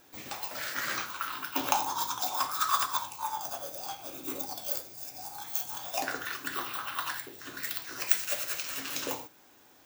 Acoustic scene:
restroom